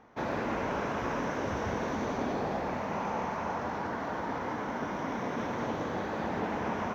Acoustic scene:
street